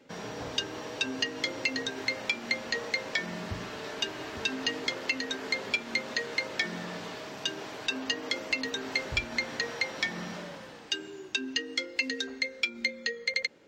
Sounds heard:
phone ringing, vacuum cleaner